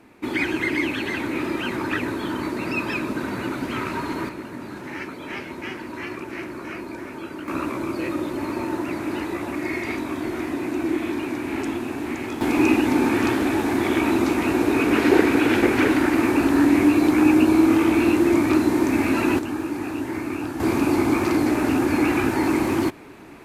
Recorded January 23rd, 2011, just after sunset.